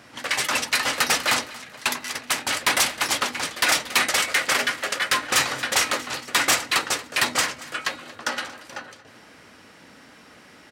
Sounds For Earthquakes - Metal
I'm shaking some metallic stuff. Recorded with Edirol R-1 & Sennheiser ME66.
collapse, collapsing, earth, earthquake, falling, iron, metal, metallic, motion, movement, moving, noise, quake, rattle, rattling, rumble, rumbling, shake, shaked, shaking, shudder, stirred, stutter, suspense, waggle